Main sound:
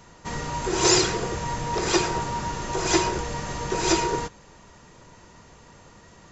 slide rail